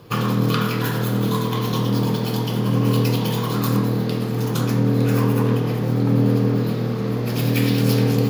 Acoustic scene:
restroom